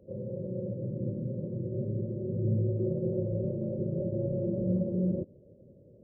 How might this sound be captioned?
haunting ambient lunar soundscape
soundscape, ambient, lunar, haunting